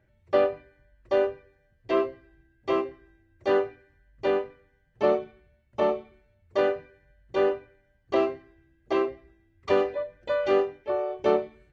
zulu 77 G PIANO 4
Roots rasta reggae